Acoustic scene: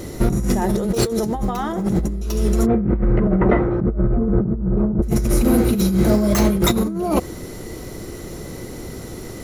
restaurant